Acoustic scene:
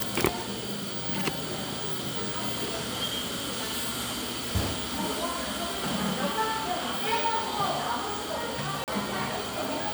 cafe